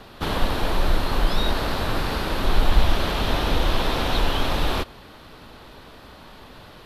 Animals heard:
Hawaii Amakihi, House Finch